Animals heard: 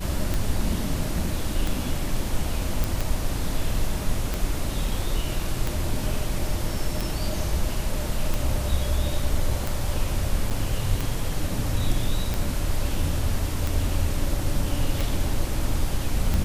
Black-throated Green Warbler, Eastern Wood pewee, Red-eyed Vireo